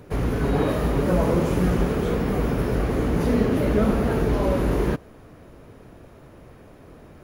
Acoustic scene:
subway station